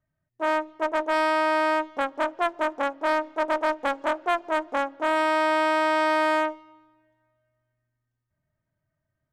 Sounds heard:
brass instrument, musical instrument, music